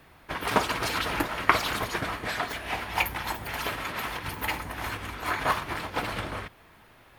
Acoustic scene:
kitchen